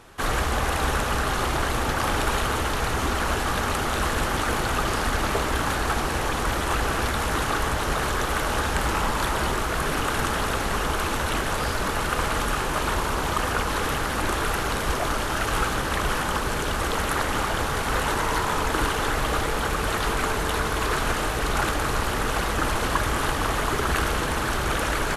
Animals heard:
American Woodcock